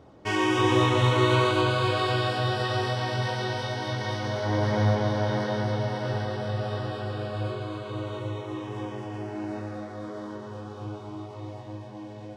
as orelhas do donkey kelly
sounds, space, wave, future, radio, SUN, star